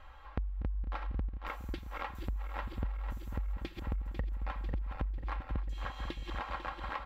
Description: A hyphy "gritty & pounding" rythm.
BPM : 110 (same as Crunk)
Type : Rythm
Made for fun.
I'm not entirely sure this is hyphy.